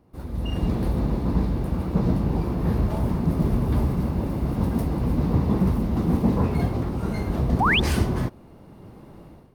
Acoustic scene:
subway